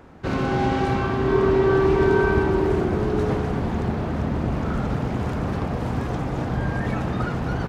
Dockside Soudscape
This is a soundscape I made for a large scale art and oral history event for Light Night in Liverpool.
It was designed to create the texture of a working Docks in Liverpool in the 50's & 60's.
Some of my sounds from a Tascam DR-07 MKII.
Plus
Props to these sounds to adding to the mix.
98479__juskiddink__flock-of-seagulls
72805__lg__steam-whistle-090518
106111__thatjeffcarter__clanking-warehouse-combined-stereo
145721__rmutt__mooring-rope
171376__klankbeeld__container-port-01
213600__genghis-attenborough__train
222037__sailor55__marinepiledriver-sel
244233__ikbenraar__car-ferry-terminal-dover
Cheers
Gav
Working-Harbour, Ship-Sounds, Docks